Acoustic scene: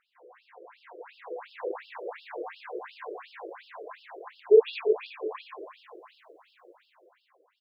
elevator